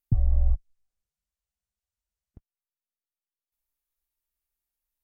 Viral Granualized BD 02
Abstract, Noise, Industrial
bass, drum